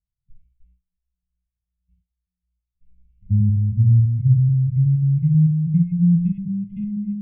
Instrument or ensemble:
electric guitar